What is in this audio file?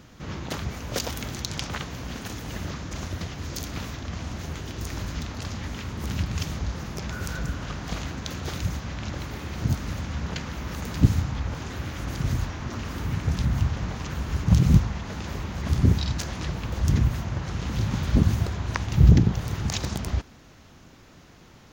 Patrimonio quinta de Bolivar-Toma 4- David Cárdenas y Natalia Niño- 25:02:20 9.33
Toma combinada a dos micrófonos de la entrada del parque de agua hasta la entrada de la Quinta de Bolivar. Para la realización de estas tomas se utilizó un teléfono celular kalley black pro y moto G5. Este trabajo fue realizado dentro del marco de la clase de patrimonio del programa de música, facultad de artes de la Universidad Antonio Nariño 2020 I. Este grupo está conformado por los estudiantes Natalia Niño, Evelyn Robayo, Daniel Castro, David Cárdenas y el profesor David Carrascal.
paisajesonido, soundscape, artesonoro